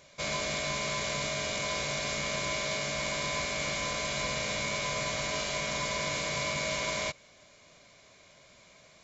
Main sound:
pump